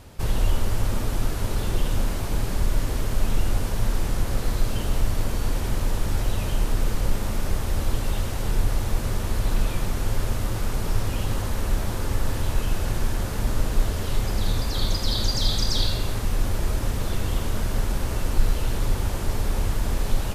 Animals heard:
Black-throated Green Warbler, Ovenbird, Red-eyed Vireo